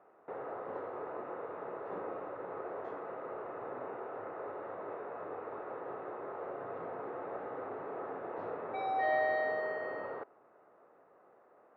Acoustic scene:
elevator